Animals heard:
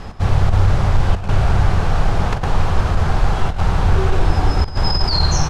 Black-throated Green Warbler